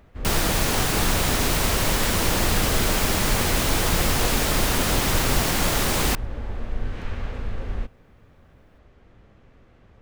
Marseille (distant)
City, Distant, Marseille